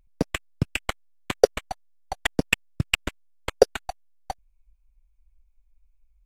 Light electronic percussion loop.